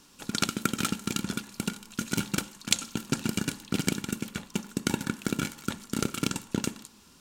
popcorn popping on a gas stove